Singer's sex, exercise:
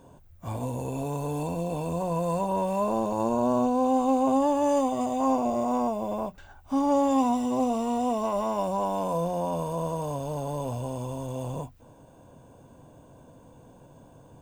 male, scales